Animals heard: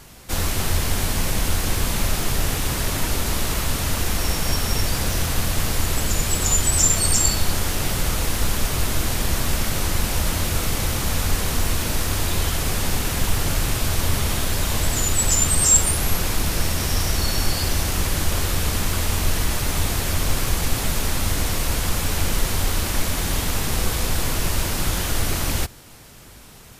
Black-throated Green Warbler, Blackburnian Warbler